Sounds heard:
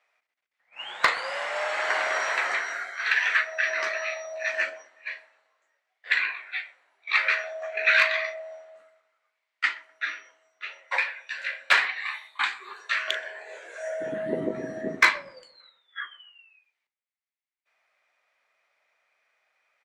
vacuum cleaner